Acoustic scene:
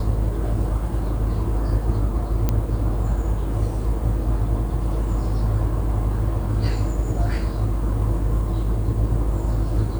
park